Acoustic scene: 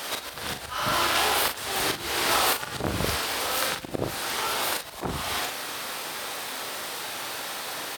subway station